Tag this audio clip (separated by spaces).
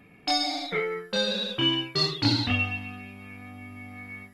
an1-x syntheline